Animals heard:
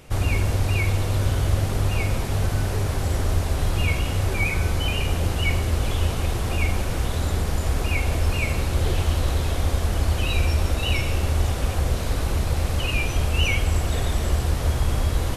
American Robin, Song Sparrow